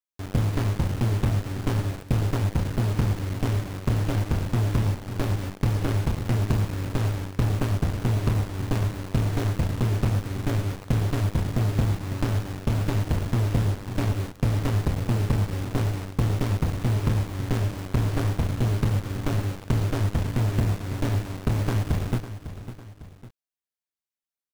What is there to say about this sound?
Kastimes Drum Sample 5
drum-loop, drums, groovy, percussion-loop, sticks